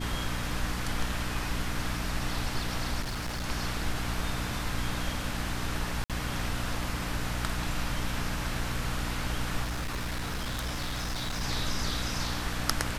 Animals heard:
Black-capped Chickadee, Ovenbird